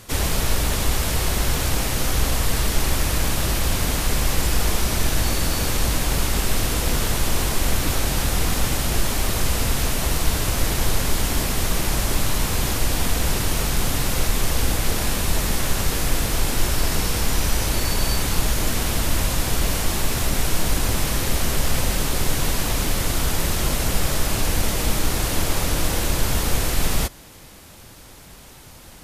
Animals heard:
Black-throated Green Warbler